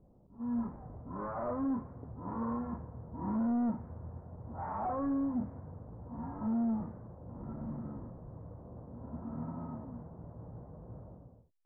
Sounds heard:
cricket, growling, insect, wild animals, animal